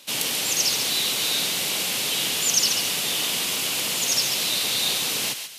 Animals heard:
Mountain Chickadee, Mountain Quail